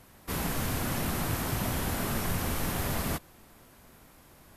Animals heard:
White-crowned Sparrow